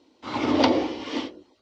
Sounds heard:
drawer open or close, domestic sounds and home sounds